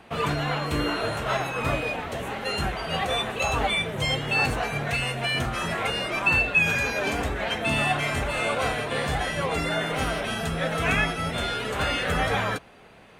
Block Party Binaural
Recording of a block party in New Orleans on Bastille Day 2017. There's a large crowd and a band playing to the left.
band, chatter, outdoor, people